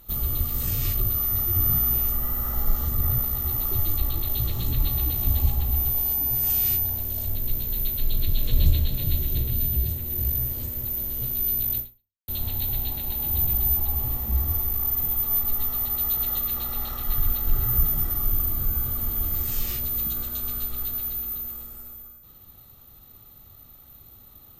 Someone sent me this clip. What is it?
Synthesized industrial background sound.